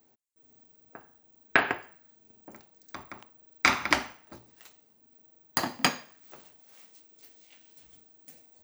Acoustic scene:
kitchen